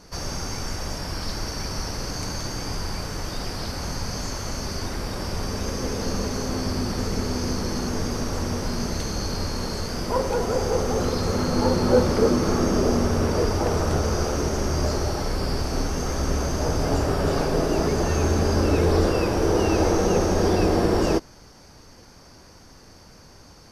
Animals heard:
Brown Jay